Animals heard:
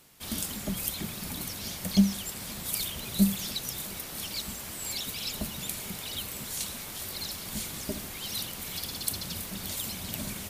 Mariqua Sunbird